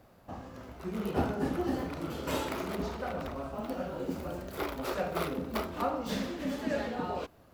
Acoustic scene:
cafe